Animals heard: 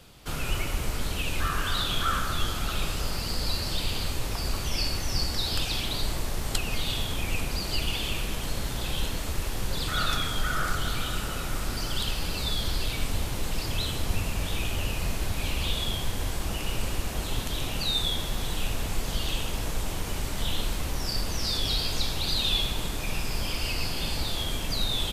American Crow, American Robin, Louisiana Waterthrush, Pine Warbler, Red-eyed Vireo, Red-winged Blackbird